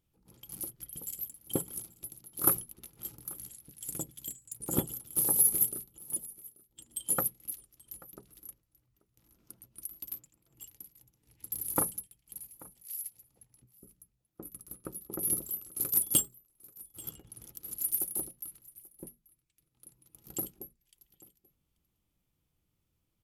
20180427 Iron chain
metal, metallic, Foley, rattling, rattle, chain, prison, onesoundperday2018, iron